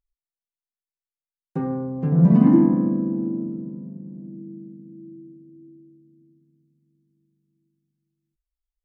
Ascending tones on a harp. Created in GarageBand.